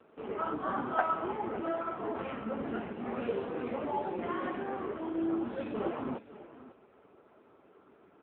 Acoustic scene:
cafe